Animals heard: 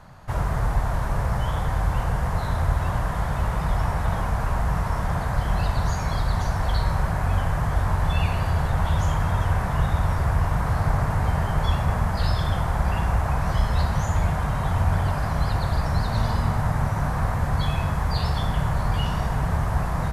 Common Yellowthroat, Gray Catbird